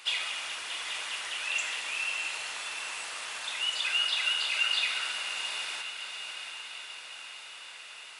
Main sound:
bird chirp